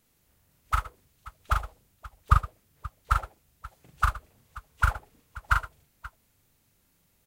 a stick (glass fiber) cuts the air